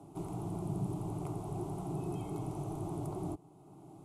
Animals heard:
Wood Thrush